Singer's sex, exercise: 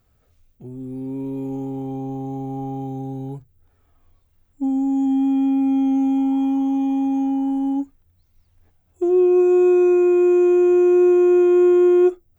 male, long tones